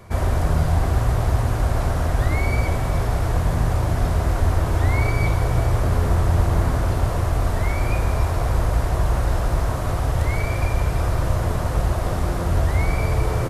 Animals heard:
Great Crested Flycatcher